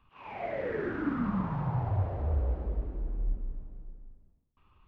Transitional sound we termed a "quick zoom" sound. Sounds like something slowing down or powering down.
Created with this tool:
And this sound: